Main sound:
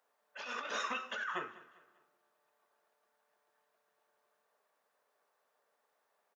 cough